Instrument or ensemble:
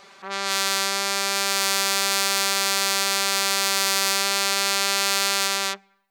trumpet in c